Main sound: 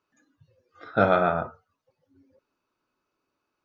laughter